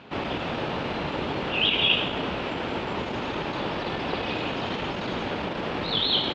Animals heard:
Black-capped Chickadee, Ovenbird, Red-eyed Vireo